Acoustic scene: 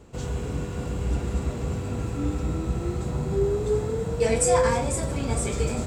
subway